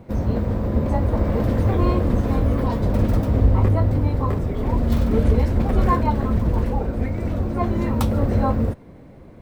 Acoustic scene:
bus